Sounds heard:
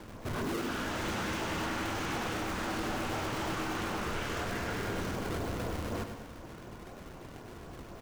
toilet flush, domestic sounds and home sounds